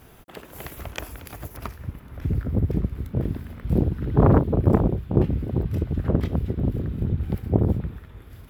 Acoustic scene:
residential area